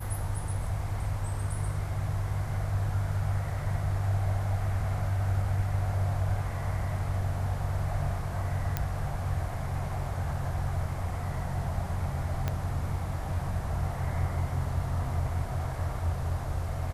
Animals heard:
Black-capped Chickadee